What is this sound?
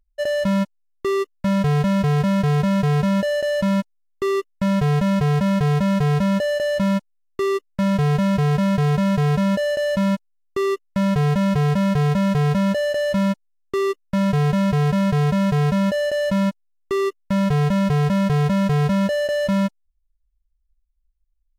Pixel Song #2
happy, Pixel, loop, music, basic